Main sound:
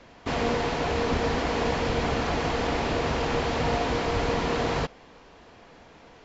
fan